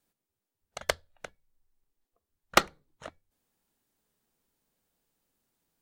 Fan switch on off
Desk fan being switched on and off
click, desk, fan, off, switch